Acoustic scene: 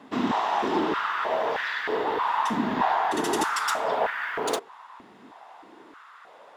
park